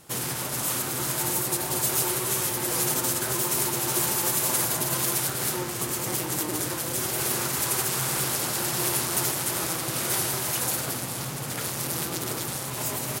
Large Swarm of Buzzing Flies
recorded on a Sony PCM D50
Buzzing, Flies, Large, Swarm